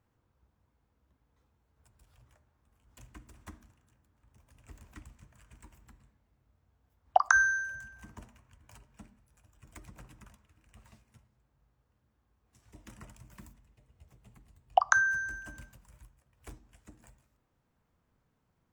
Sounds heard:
keyboard typing, phone ringing